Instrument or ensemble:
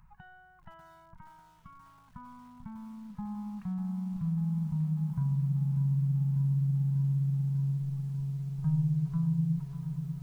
electric guitar